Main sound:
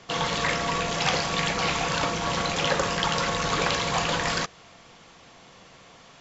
pump